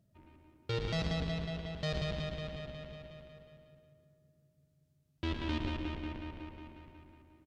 sh101modmelo4
Roand sh101 through springreverb
springreverb, synthesizer, sh101